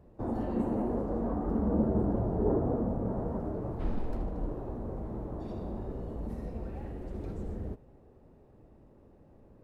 fighter on leon spain
A pair of fighter airplanes flying together over the city of Leon (Spain), recorded from my house with a Zoom H1, you can hear sounds of other neighbours into their kitchens, which is an strange contrast...
Dos "cazas" juntos de maniobras sobre León (España), grabados desde mi patio mientras los vecinos hacen la comida.
avion, caza, city, ciudad, Plane, war